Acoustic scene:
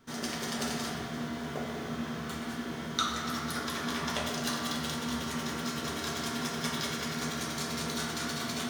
restroom